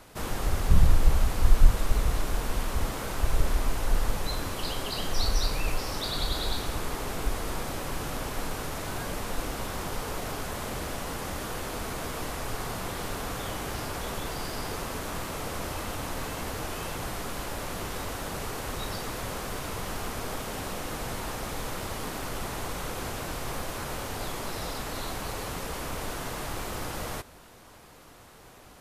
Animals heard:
Fox Sparrow, Red-breasted Nuthatch